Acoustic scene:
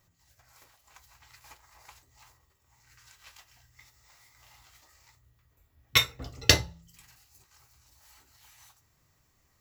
kitchen